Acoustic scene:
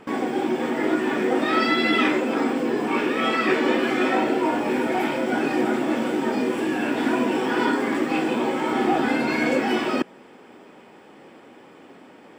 park